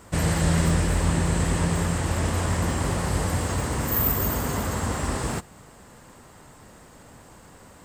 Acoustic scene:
street